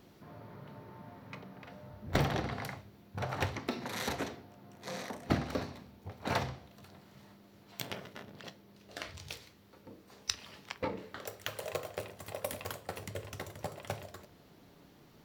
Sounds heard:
keyboard typing, window open close